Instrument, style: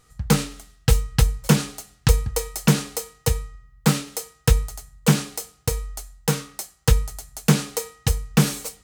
drum kit, rock